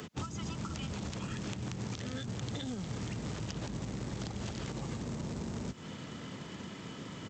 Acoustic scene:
car